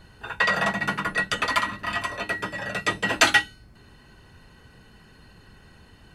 Metal rattle
rattle that could function as drawbridge
drawbridge, texture, metal, rattle, mechanics